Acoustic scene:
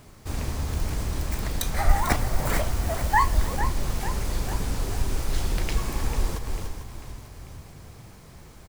park